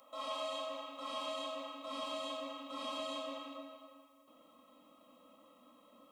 Dark Choir 01
Choir made in Fruity loops plugin Sytrus and Reverb.
Dark, Choir, Voice